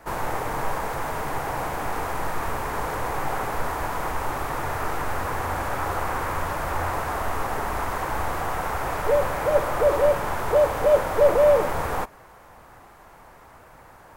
Atlanta Barred Owl - Backyard
A Barred Owl recorded in my backyard Atlanta GA 2/10/2009. Recorded with an M-Audio Micro-Track I and an Audio-Technica Stereo Condenser mic.